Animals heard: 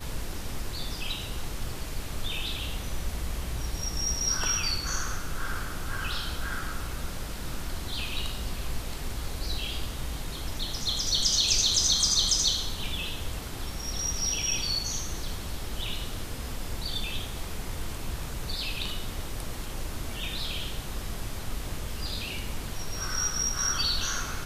American Crow, Black-throated Green Warbler, Ovenbird, Red-eyed Vireo